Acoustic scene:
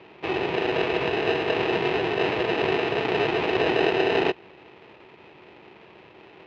subway